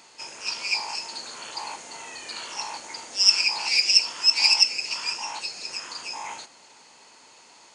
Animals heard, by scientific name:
Dendropsophus minutus, Dendropsophus nanus, Physalaemus albonotatus, Scinax fuscovarius